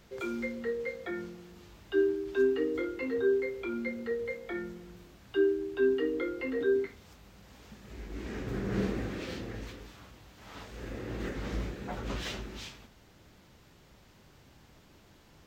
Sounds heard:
phone ringing